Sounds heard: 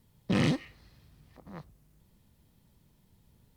fart